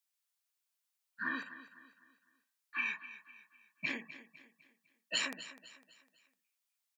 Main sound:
throat clearing